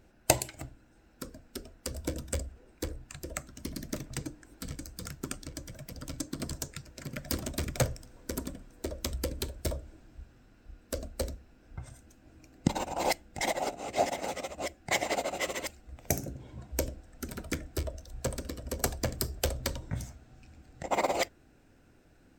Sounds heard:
keyboard typing